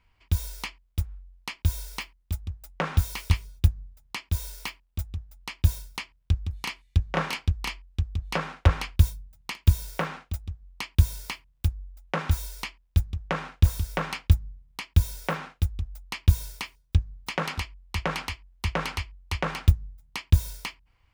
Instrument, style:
drum kit, afrobeat